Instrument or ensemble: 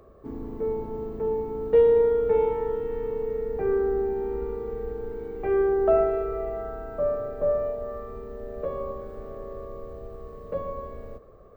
solo piano